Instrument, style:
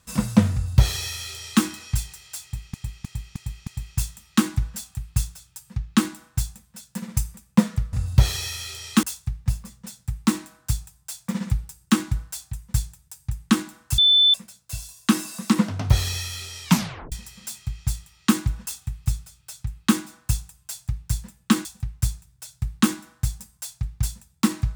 drum kit, hiphop